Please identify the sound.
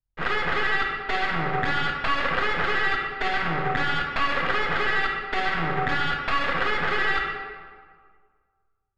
Drunk Guitar